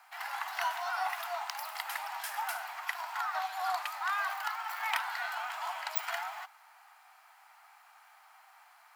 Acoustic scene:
park